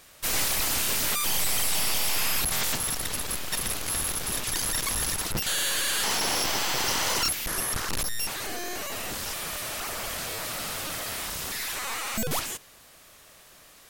This one is kind of like screeching as well as bars, and of course, they have static sound included. More will be added soon when I make more!